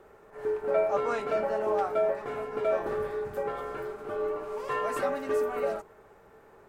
LS 32773 PH EthnicMusic
Traditional music performed by Igorot people.
I recorded this audio file in March 2015, in Tam-awan Village (Baguio, Philippines), while people from Igorot tribe were playing traditional music.
Recorder : Olympus LS-3.
Philippines, music, tribe, native, Field-recording, percussion, Tam-awan, Ifugao, traditional, Igorot, drum, gong, gongs, ethnic, tribal, drums, instruments, Baguio